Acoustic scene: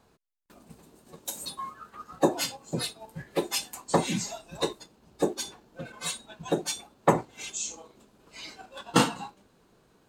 kitchen